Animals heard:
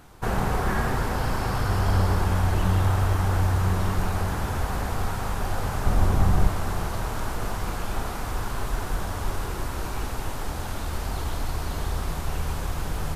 Common Yellowthroat, Pine Warbler